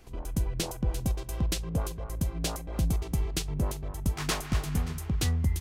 130 IntroOutroSeq clubland
130, 130-bpm, 130bpm, bpm, breakbeat, club, credits, dance, electronic, intro, mix, music, outro, sequence, track, trance